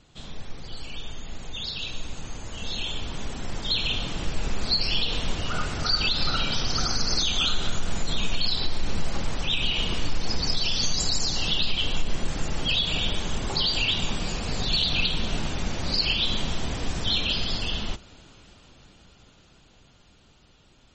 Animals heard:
American Crow, Black-and-white Warbler, Black-throated Blue Warbler, Chestnut-sided Warbler, Red-eyed Vireo